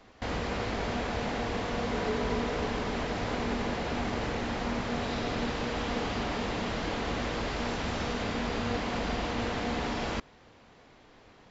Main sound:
fan